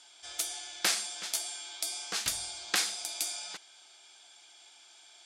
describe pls
trip hop-11
trip hop acoustic drum loop
loops, drum, acoustic